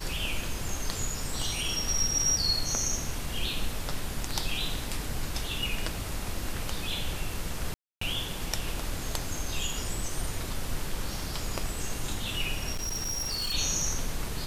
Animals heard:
Black-throated Green Warbler, Blackburnian Warbler, Red-eyed Vireo